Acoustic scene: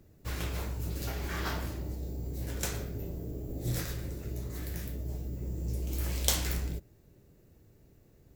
elevator